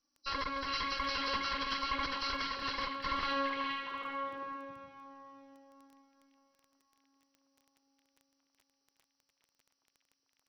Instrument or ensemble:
dan tranh